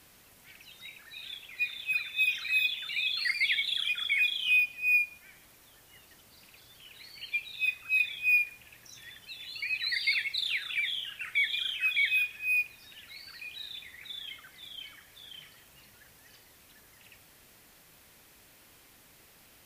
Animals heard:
Sulphur-breasted Bushshrike, White-browed Robin-Chat